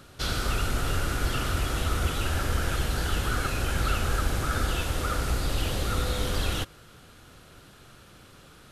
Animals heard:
American Crow, Ovenbird, Red-eyed Vireo, Veery